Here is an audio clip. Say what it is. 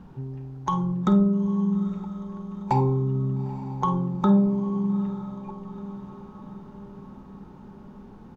kalimba for kids
Primitive african handmade kalimba. Recorded by Audiotechnica
african, instrument, kalimba, mbira, melodic, piano, thumb